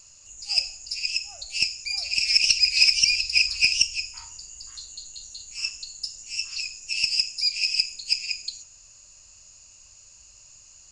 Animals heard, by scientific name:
Dendropsophus minutus, Dendropsophus nanus, Physalaemus cuvieri, Scinax fuscovarius